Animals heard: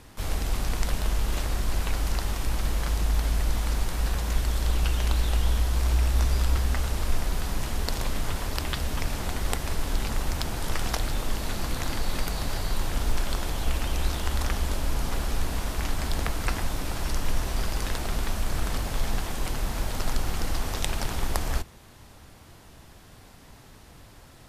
Black-throated Green Warbler, Ovenbird, Purple Finch